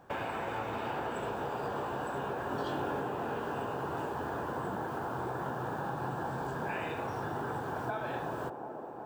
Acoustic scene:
residential area